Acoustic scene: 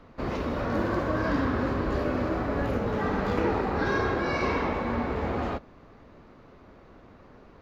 crowded indoor